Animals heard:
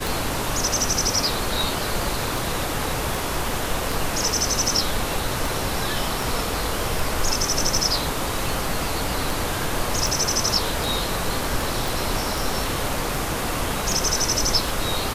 Mountain Chickadee